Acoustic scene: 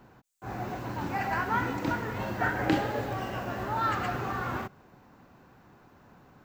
park